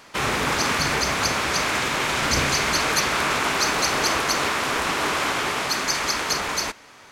The first spring storm. The sound of rain, birds singing, thunder. April 2020.